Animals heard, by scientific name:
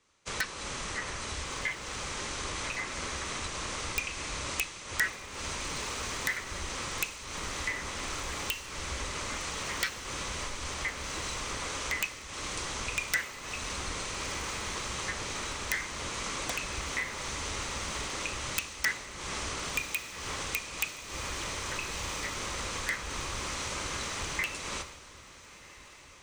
Boana bischoffi, Sphaenorhynchus surdus